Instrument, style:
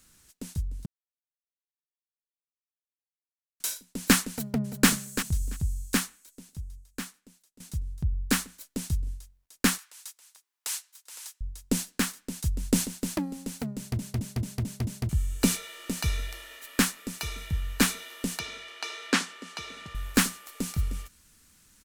drum kit, latin